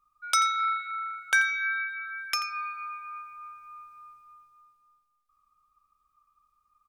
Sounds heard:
alarm